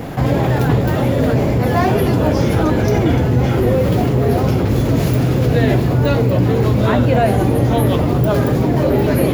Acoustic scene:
crowded indoor